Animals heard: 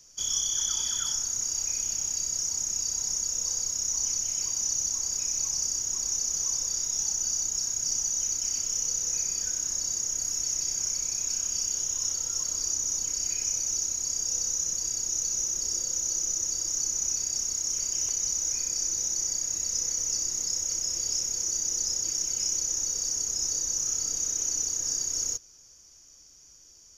Black-faced Antthrush, Black-tailed Trogon, Buff-breasted Wren, Gray-fronted Dove, Screaming Piha, Striped Woodcreeper, Thrush-like Wren, unidentified bird